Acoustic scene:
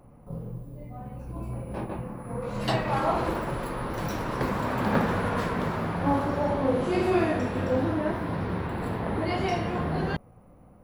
elevator